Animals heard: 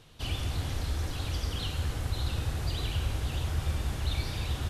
Red-eyed Vireo